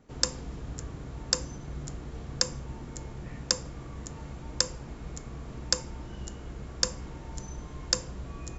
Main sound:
valve